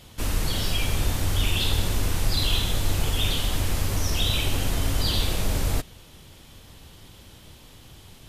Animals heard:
Red-eyed Vireo